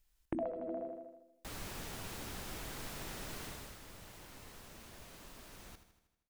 Synth ui interface click button positive
Synth, interface, button, ui, click, positive